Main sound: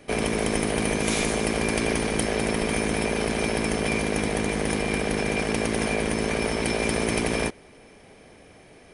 chainsaw